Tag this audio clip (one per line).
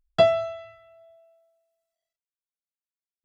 octave6
piano